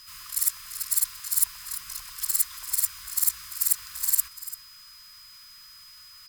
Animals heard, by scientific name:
Metrioptera brachyptera